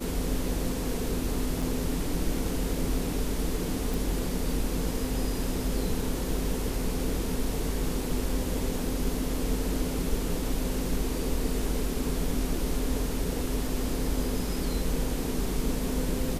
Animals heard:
Black-throated Green Warbler